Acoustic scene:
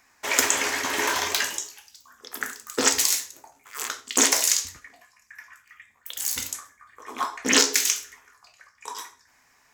restroom